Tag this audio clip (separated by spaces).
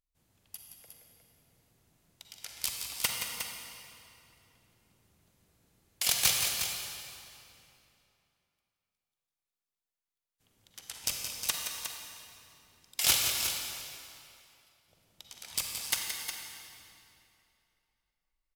camera film x700 minolta